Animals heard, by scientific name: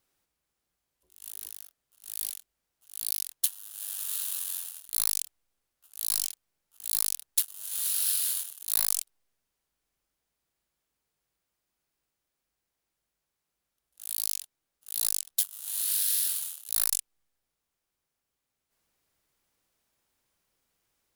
Arcyptera fusca